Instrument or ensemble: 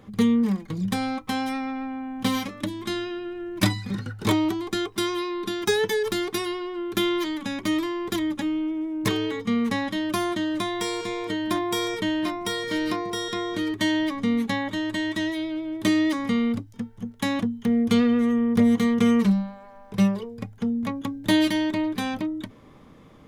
acoustic guitar